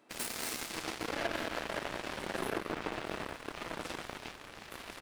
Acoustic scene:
subway station